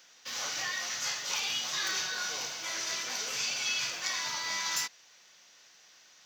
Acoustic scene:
crowded indoor